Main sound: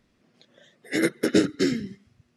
throat clearing